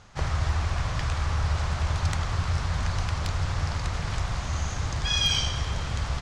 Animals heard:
Blue Jay